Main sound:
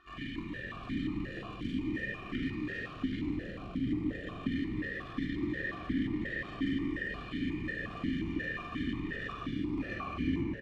mosquito